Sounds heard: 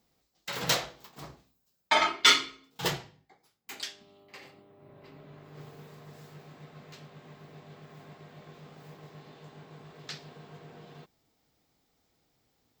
cutlery dishes, microwave